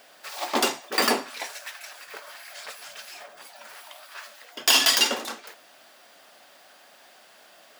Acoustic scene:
kitchen